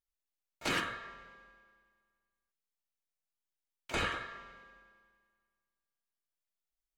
Steel Spring Bear Trap
Hard Hit metallic bear spring trap clamps shut
Close, Shut, Trap, Bear